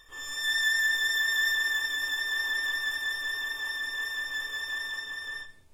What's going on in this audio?
violin arco vib A5
violin arco vibrato